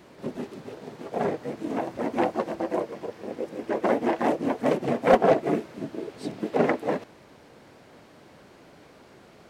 waxing surfboard
Waxing a surfboard